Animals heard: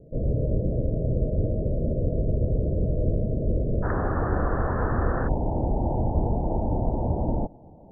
Tufted Titmouse